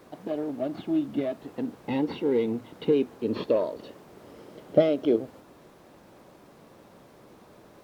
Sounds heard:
telephone, alarm